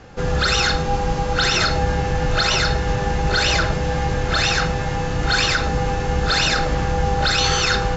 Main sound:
slide rail